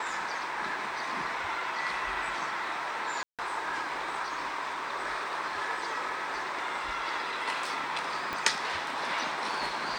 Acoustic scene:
park